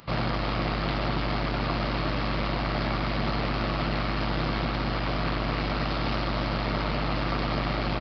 Recorded my small space heater with a blue yeti in a reverby room cut it in audacity to loop better